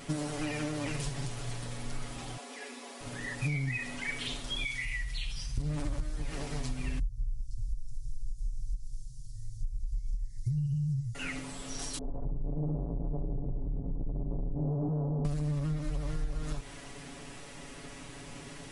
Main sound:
insect buzz